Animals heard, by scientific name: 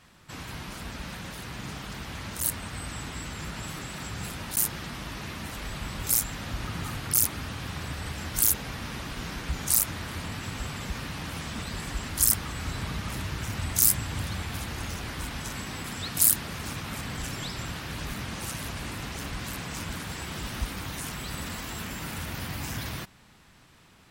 Chorthippus brunneus